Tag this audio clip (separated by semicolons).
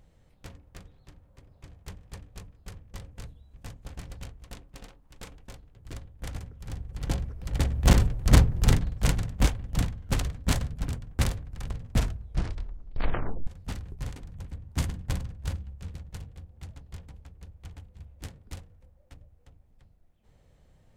impact; OWI; rattling; plastic; strike; tapping; hit; thud; rattle; tap